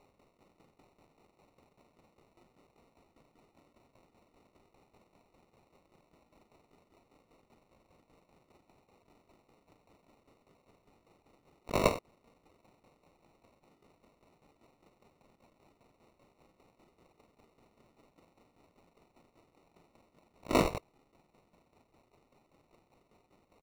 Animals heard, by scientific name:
Eugryllodes pipiens